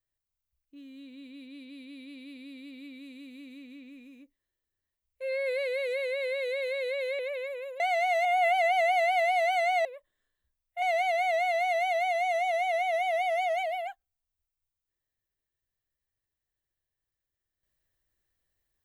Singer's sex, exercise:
female, long tones